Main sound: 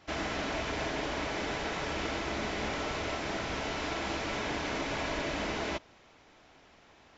fan